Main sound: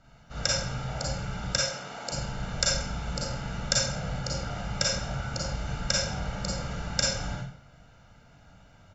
valve